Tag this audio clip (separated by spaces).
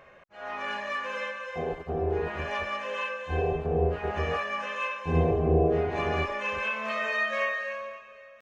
beyond strings